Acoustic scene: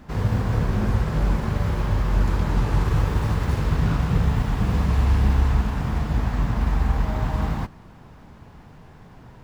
elevator